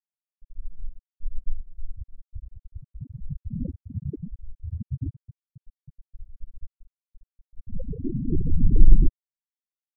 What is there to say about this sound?
This excerpt describes the breakwater sound of Gandia (Valencia, Spain).
Recorded with Zoom H4n about 13h40 on 12-11-2014
beach, breakwater, water